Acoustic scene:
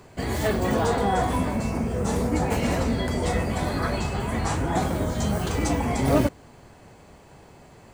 crowded indoor